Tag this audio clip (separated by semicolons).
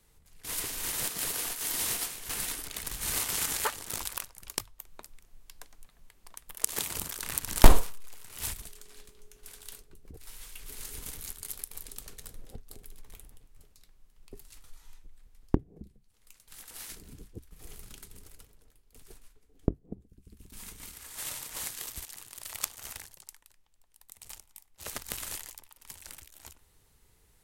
plastic; plastic-packing-bubble; air-pop; bag; wrapping; pop; large-air-pocket; wrap; crackle